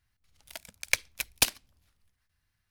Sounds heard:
crack, wood